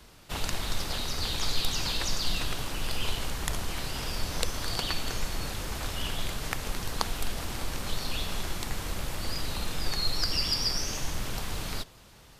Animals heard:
Black-throated Blue Warbler, Black-throated Green Warbler, Eastern Wood pewee, Ovenbird, Red-eyed Vireo